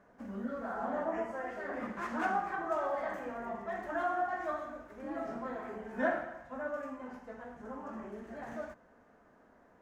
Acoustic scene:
crowded indoor